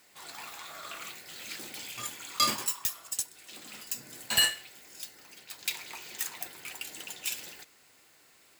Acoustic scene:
kitchen